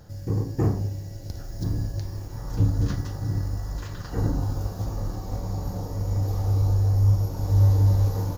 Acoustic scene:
elevator